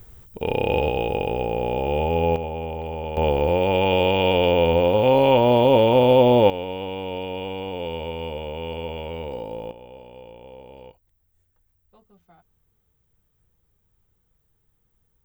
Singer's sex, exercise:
male, arpeggios